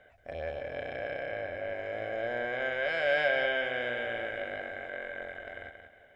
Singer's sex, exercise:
male, scales